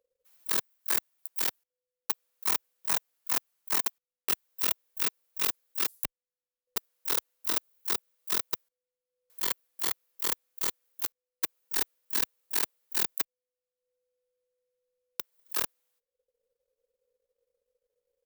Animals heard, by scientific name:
Rhacocleis baccettii